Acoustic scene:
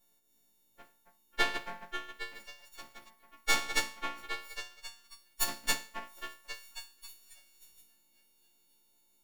kitchen